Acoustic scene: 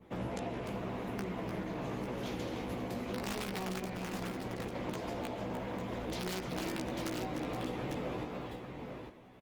cafe